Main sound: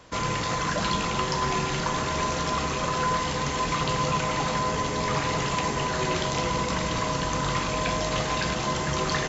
pump